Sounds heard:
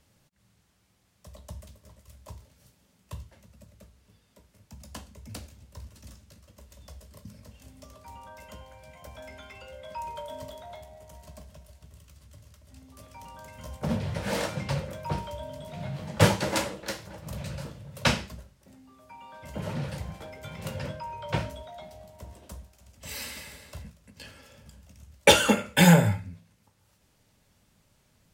keyboard typing, phone ringing, wardrobe drawer open close